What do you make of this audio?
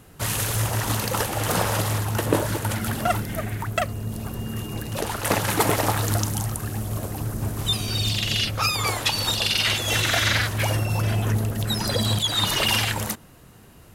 Seagulls, Ducks and Carp Fish Feeding Frenzy - Lake Mead, Nevada USA
This is the sound of seagulls, ducks and other water birds competing with gigantic carp fish, and each other, for food on Lake Mead. It starts mellow and and grows into a full-blown frenzy with lots of calling, quacking, chirping, splashing, thrashing and slurping (from the fish).
The Hoover Dam isn't far from this lake, so tourist helicopters occasionally pass by. I hope you all like it.
thrash, field-recording